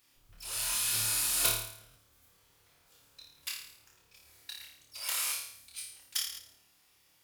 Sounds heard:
tools